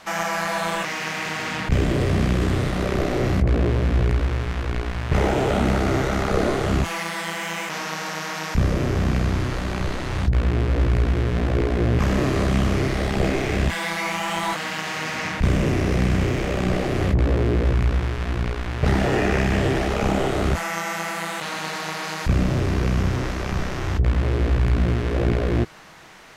Hard reese with notch filter and a phaser. Weird.